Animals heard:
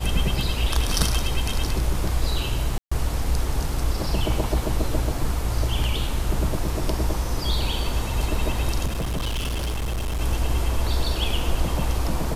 Red-breasted Nuthatch, Red-eyed Vireo, Yellow-bellied Sapsucker